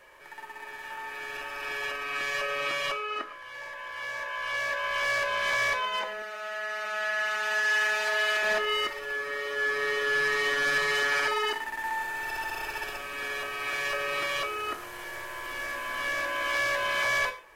Short guitar riff inverted with some echo which gives a industrial impression...
psychedelic, guitar, industrial, echo